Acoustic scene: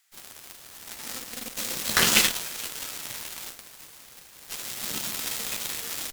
restroom